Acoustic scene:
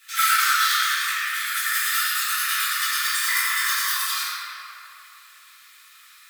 restroom